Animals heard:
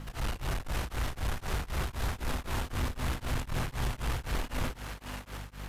Tufted Titmouse